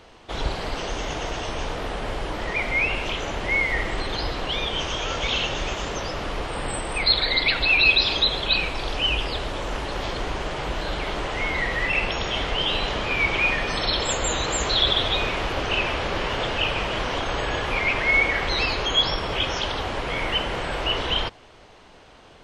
Forest Wind
I just went outside with a microphone and recorded the "Swedish Spring"
Nature, Birds, Trees, Forest